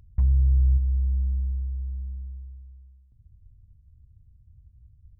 Ambient Bass1.1
Sweet mellow bass for meditative music
ambient, background-sound